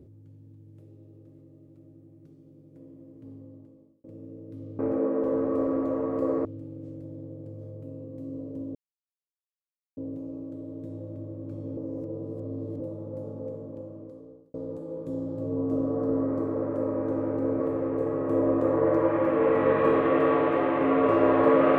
Gong buildup 45sec
A long gong-strike wash effect recorded in the field and later edited and processed
Gong-strike, Processed, Wash